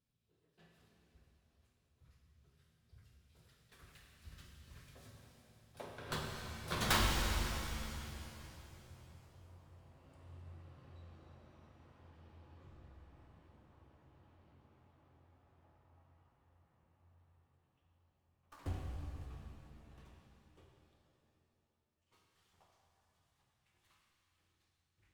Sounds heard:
footsteps, window open close